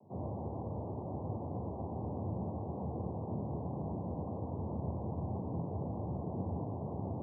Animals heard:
Red-eyed Vireo, Wood Thrush